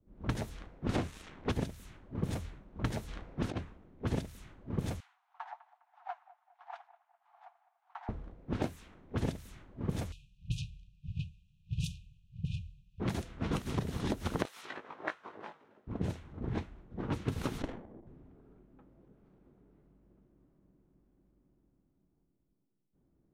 dragon wings
I needed the sound of a flying horse (!) and created this noise using a loop from a recording of me flapping a bath towel slowly.
dragon, flapping, flight, dinosaur, harry-potter, flying, fantasy, wings